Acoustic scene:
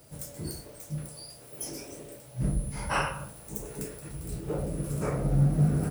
elevator